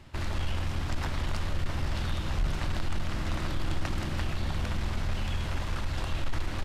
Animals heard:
Red-eyed Vireo